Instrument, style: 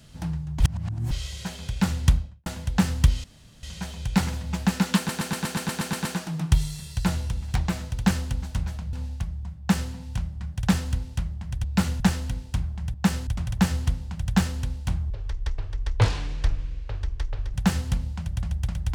drum kit, rock